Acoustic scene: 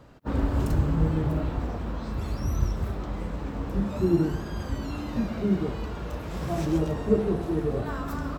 street